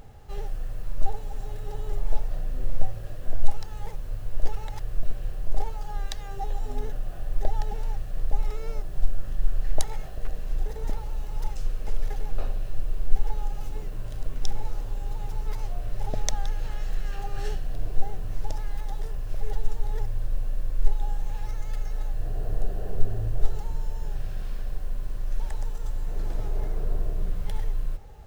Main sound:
mosquito